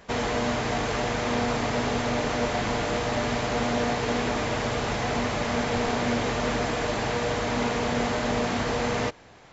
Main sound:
fan